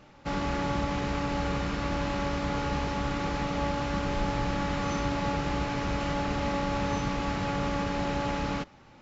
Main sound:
fan